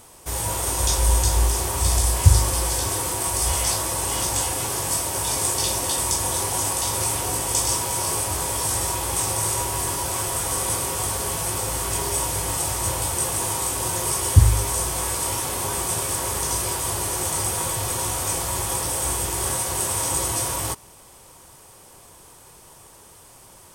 Second recording of the shower sound. This time played and recorded in an old stone house's bathroom in Girona, Spain. Played through a couple of studio monitors and recorded with a minidisc and a stereo microphone on october 16th 2006.
shower, experiment, shower-in-the-shower, bathroom, flickr